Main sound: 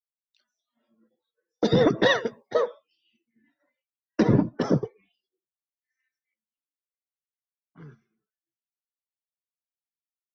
cough